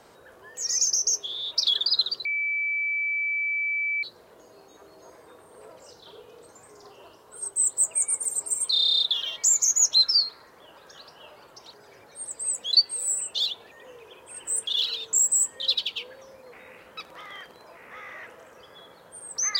This is a European robin singing. It was recorded on the morning of 17th February, 2018 at Wrabness in Essex, UK. Recorded using a Sennheiser K6/ME66 attached to a Zoom H5.
The recording was edited with Audacity. No changes have been made to volume, pitch, etc. The only editing done has been to remove unwanted sounds. This has resulted in some shortening of intervals.
birdsong, European-robin, field-recording, nature